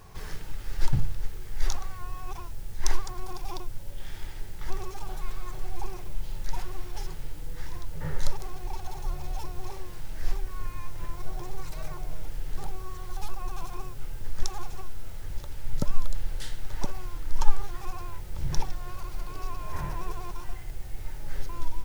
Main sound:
mosquito